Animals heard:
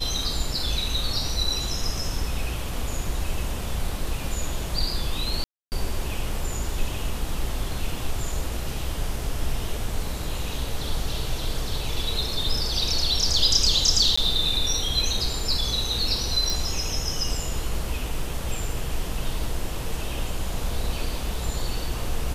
Black-capped Chickadee, Eastern Wood pewee, Ovenbird, Red-eyed Vireo, Winter Wren